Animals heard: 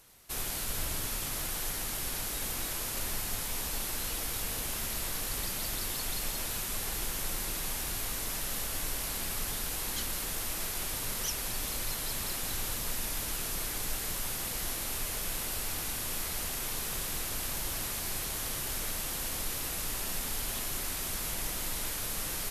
Hawaii Amakihi, House Finch